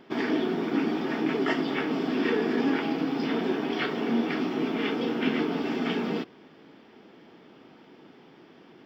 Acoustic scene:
park